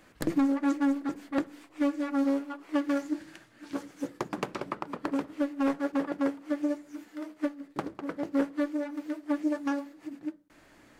Chair Sliding Quickly
I'm sliding a chair over the floor in rapid motions. Recorded with Edirol R-1 & Sennheiser ME66.
bee, bees, chair, flies, fly, glide, gliding, mosquito, mug, nest, noise, noisy, quickly, rapidly, slide, sliding, squeak, squeaking, squeaks, squeaky, wasp, wasps